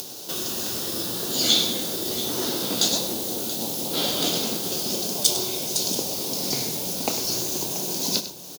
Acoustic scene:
residential area